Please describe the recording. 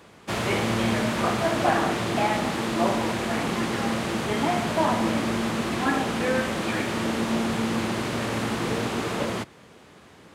New York City NYC N Train arrives and leaves
I think this was recorded at the 28th Street Station in Manhattan